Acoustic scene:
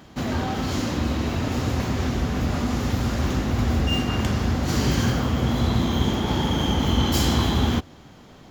subway station